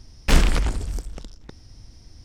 An edited, impactful sound of concrete or the "boulder crashing noise" made from playing with the now demolished bits of rebar, concrete and dangerous refuse near Glasgow, Maxwell Drive. This recording was fairly difficult to attain and required layering, use of EQ to cut out the motorway sound.
2021: Nothing is left of the buildings except the flats are now apartments. So this sample is a bit of history.